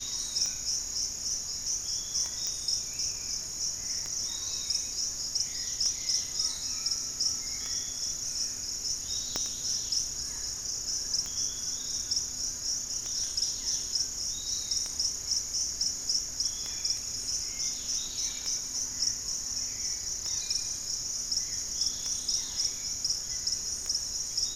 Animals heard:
Barred Forest-Falcon, Dusky-capped Greenlet, Fasciated Antshrike, Hauxwell's Thrush, Piratic Flycatcher